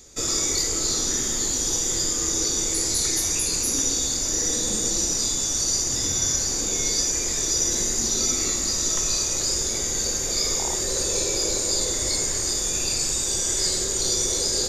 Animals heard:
Bartlett's Tinamou, Buckley's Forest-Falcon, Hauxwell's Thrush